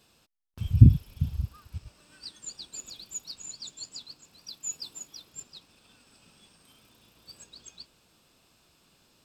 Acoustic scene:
park